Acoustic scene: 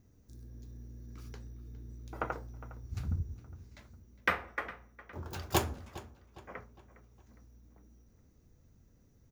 kitchen